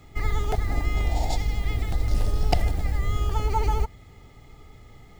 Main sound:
mosquito